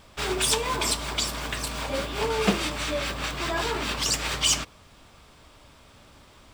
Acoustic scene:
kitchen